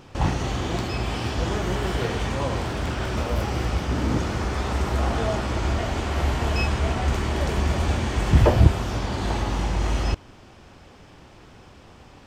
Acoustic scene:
residential area